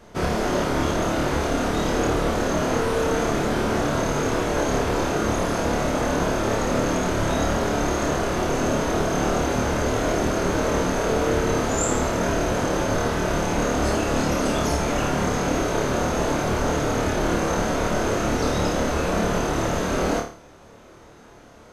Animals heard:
Buff-throated Saltator